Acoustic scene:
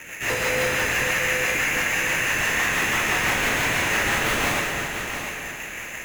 street